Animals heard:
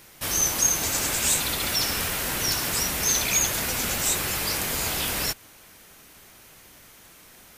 African Gray Flycatcher